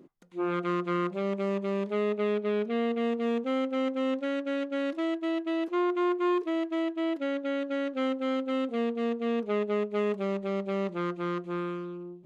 Sax Alto - F minor
Part of the Good-sounds dataset of monophonic instrumental sounds.
instrument::sax_alto
note::F
good-sounds-id::6613
mode::natural minor
Fminor, good-sounds, neumann-U87, alto, sax